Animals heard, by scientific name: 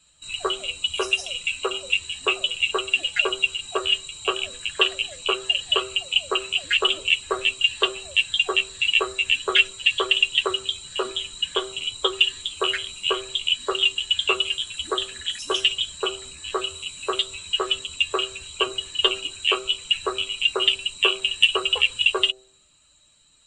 Boana bischoffi, Boana faber, Physalaemus cuvieri, Sphaenorhynchus surdus